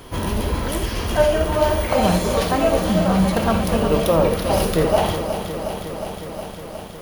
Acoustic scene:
crowded indoor